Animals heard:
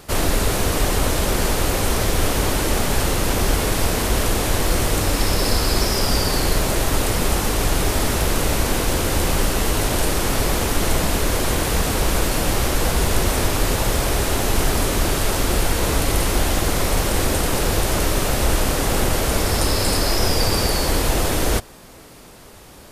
Orange-crowned Warbler